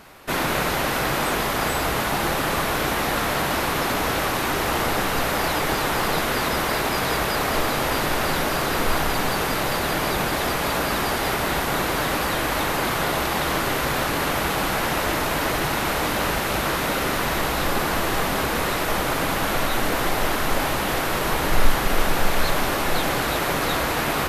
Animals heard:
American Pipit, Gray-crowned Rosy-Finch, unidentified bird